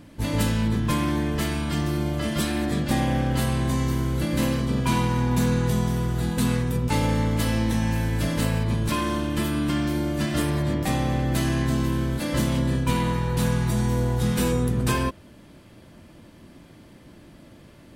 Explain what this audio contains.
A catchy melody played on piano accompanied by guitar, organ and bells.
catchy, et-stykke-med-bart, happy, instrumental, music, piano